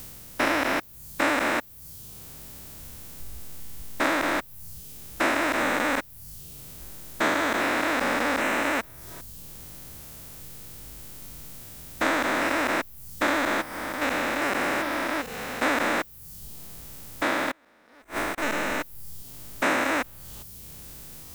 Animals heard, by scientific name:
Poecilimon luschani